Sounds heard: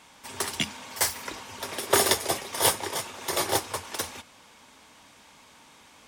cutlery dishes, running water